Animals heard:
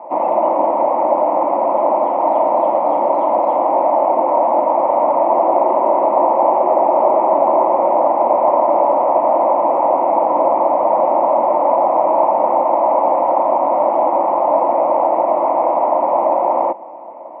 American Goldfinch, Black-throated Green Warbler, Ovenbird